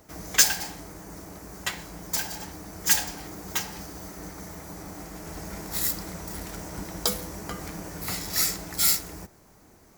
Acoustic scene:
kitchen